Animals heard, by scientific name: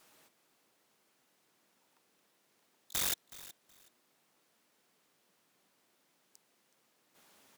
Eugryllodes pipiens